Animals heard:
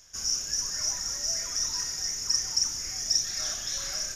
Black-tailed Trogon, Dusky-capped Greenlet, Plumbeous Pigeon, Thrush-like Wren, Wing-barred Piprites, unidentified bird